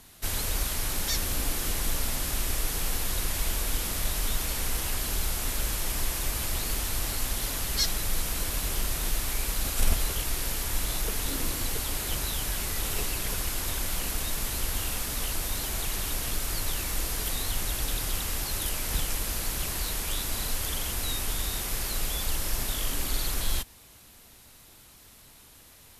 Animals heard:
Eurasian Skylark, Hawaii Amakihi